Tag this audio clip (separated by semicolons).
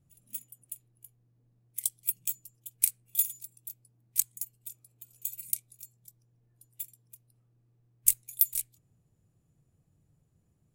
llaves; llavero; ring; key; run; metal